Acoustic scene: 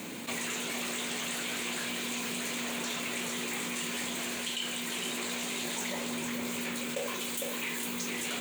restroom